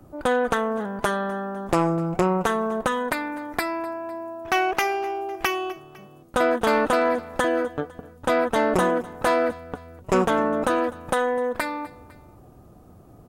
My dad playing the guitar.
A while back, Yoshitoshi was having a remix contest for Sultan featuring Zara Taylor - "No Why", and for my submission I wanted to try adding a live interpretation/cover of the guitar loop.
So I asked my dad but he got way too carried away in all kinds of directions I didn't want to take.
But this might be useful to someone.
practice, session